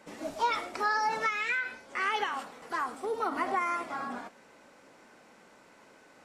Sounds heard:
human group actions